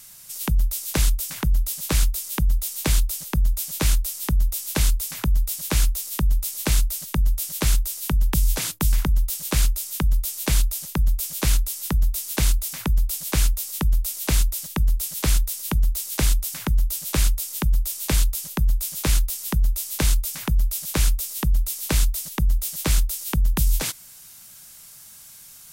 clubgroove complete 1
club, dance, Glubgroove, house, samples, techno, trance